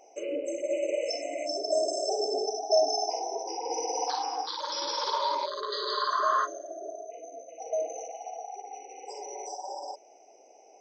DISTOPIA LOOPZ 001 120 BPM
DISTOPIA LOOPZ PACK 01 is a loop pack. the tempo can be found in the name of the sample (80, 100 or 120) . Each sample was created using the microtonic VST drum synth with added effects: an amp simulator (included with Cubase 5) and Spectral Delay (from Native Instruments). Each loop has a long spectral delay tail and has quite some distortion. The length is an exact amount of measures, so the loops can be split in a simple way, e.g. by dividing them in 2 or 4 equal parts.
bpm, delay, distortion, loop, rhytmic